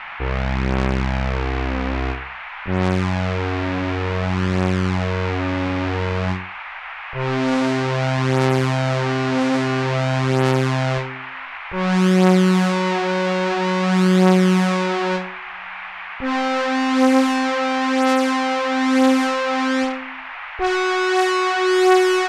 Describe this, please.
RMIF Opus Strings
A multisample of Strings sound from vintage Soviet synthesizer RMIF Opus incl. internal chorus.Two notes from each octave (C and F#) were sampled.
String-Machine, RMIF, Vintage, Opus, Synthesizer